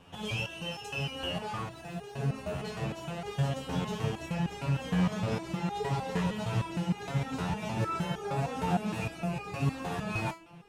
Bogota Demonstration
Recorded in Bogota Colombia on a demonstration of students. The demonstration was for free education. Equipment was a Rode NT-4 Stereo mic thru a Rode Boom and a Fostex FR2.
Woloszy, bildung, Tunk, edjucation, Woloszyn-Mike, t, capital, students, bogota, universidad-national, colombia, universit, parolen, demonstration, free-education, national-university, EDU, estudiantes, demo, Mike-Woloszyn, studenten